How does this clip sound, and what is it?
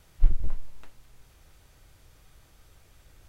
Some fight sounds I made...
combat, fight, fighting, fist, hit, kick, leg, punch